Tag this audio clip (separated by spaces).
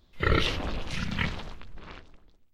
gross grunt grunting meaty oink pig